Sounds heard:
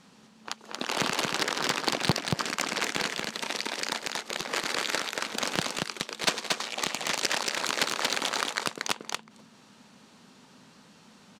crumpling and crinkling